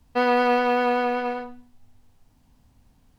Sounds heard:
bowed string instrument, musical instrument, music